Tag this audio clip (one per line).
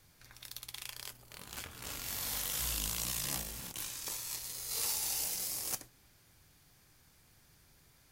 noise
remove
seal
weird
keyboard
sticker
tape
unbox
factory
peal